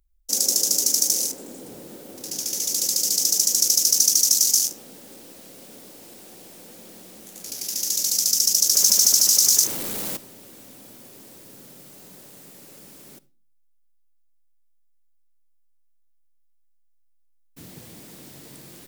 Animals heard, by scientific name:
Chorthippus biguttulus